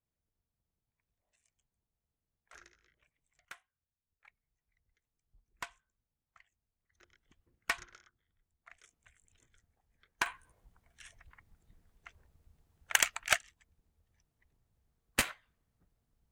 Pumping and shooting a Pumpmaster 760 .177 BB gun
Two pump ups and shots from a Pumpmaster 760 .177 caliber BB gun.
177, air, air-rifle, bb, gun, pump, pumpmaster, rifle, shoot